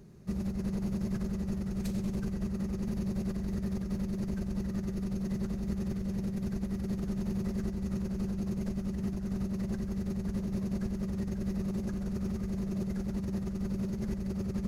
Recorded with an H2, no modifications.
A diesel engine idling on the tracks. I heard the many rhythms in the mechanism and just had to capture.
diesel, locomotive, railroad, train